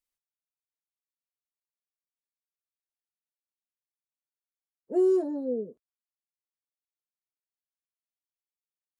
Eurasian eagle-owl (Bubo bubo) - Bird - Animal - Forest - Uhu - Eulen - Greifvögel - Vögel - Wald
V, Animal, eagle-owl, Forest, gel, Bird, Uhu, Greifv, Eulen, owl, Park